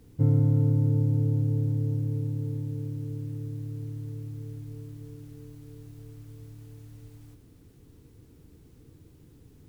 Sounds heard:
strum, guitar, plucked string instrument, musical instrument, music